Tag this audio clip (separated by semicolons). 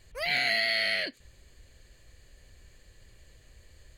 growl; large